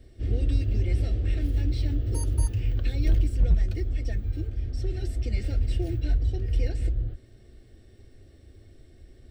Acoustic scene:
car